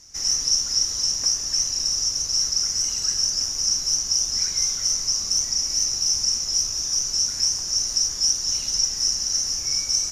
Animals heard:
Hauxwell's Thrush, Russet-backed Oropendola, unidentified bird